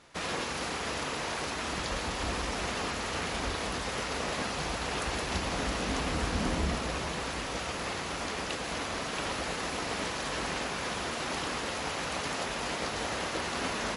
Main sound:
rain